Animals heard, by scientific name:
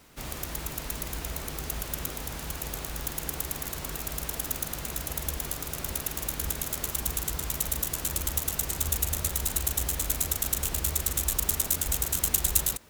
Chorthippus acroleucus